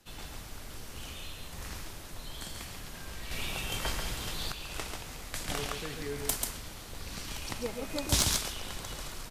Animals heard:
Hermit Thrush, Red-eyed Vireo